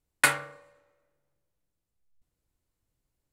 hit - metallic - trailer - metal fender 01
Hitting a trailer's metal fender with a wooden rod.
wooden, metallic, metal, fender, bang, clang, wood, hit, percussive, strike, trailer, impact